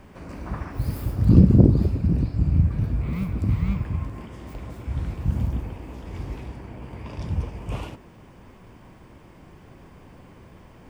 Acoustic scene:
residential area